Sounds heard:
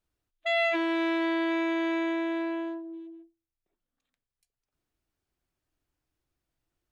wind instrument and woodwind instrument, musical instrument, music